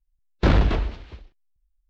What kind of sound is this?
This is a little cartoon thud.